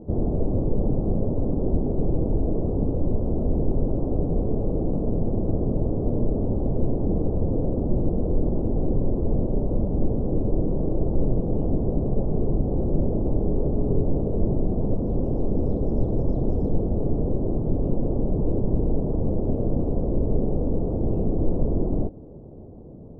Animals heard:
Eastern Wood pewee, Ovenbird, Red-eyed Vireo